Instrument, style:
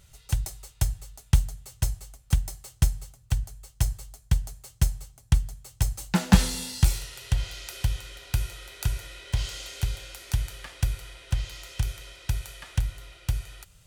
drum kit, rock